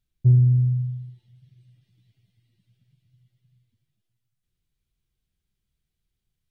Dist Chr B Mid-G up pm
G Major chord but starting from the B. A (5th) string 2nd fret, D (4th) string open, G (3rd) string, open. Up strum. Palm mute.
chords, distorted, distorted-guitar, distortion, guitar, guitar-chords, rhythm, rhythm-guitar